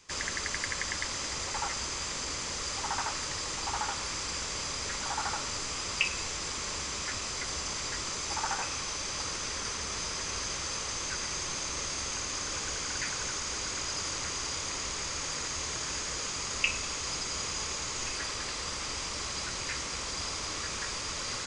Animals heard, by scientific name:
Boana bischoffi, Boana prasina, Sphaenorhynchus surdus